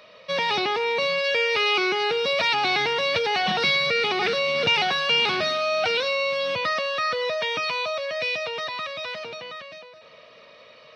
guitar tapping riff
A short guitar-tapping riff based on a melody by Edvard Grieg.
Electric-guitar, finger-tapping, Grieg